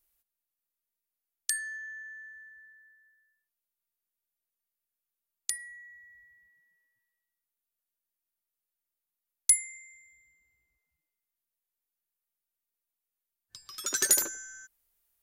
Toy Xylophone (metallic)
Recording of a metallic toy xylophone.
Ramon Di Pasquale | Sound Technician